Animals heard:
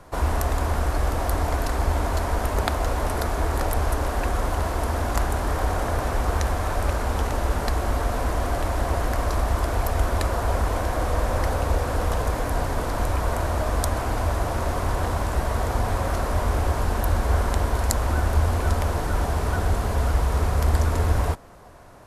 American Crow